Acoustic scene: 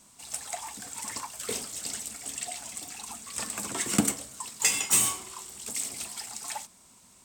kitchen